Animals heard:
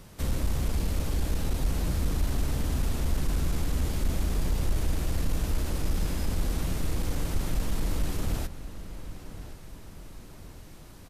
Black-throated Green Warbler